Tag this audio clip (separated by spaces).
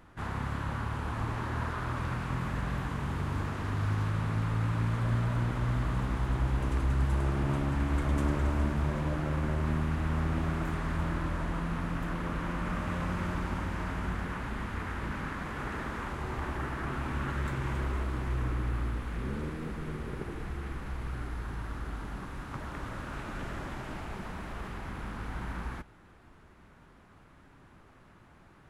carpark cars motorcycle passing road traffic trafficlight